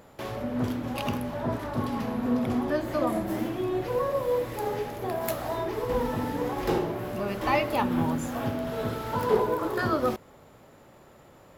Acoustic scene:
cafe